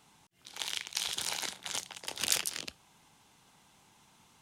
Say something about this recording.
A crunching sound.